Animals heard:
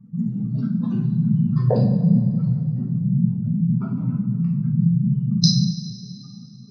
Scarlet Tanager, Winter Wren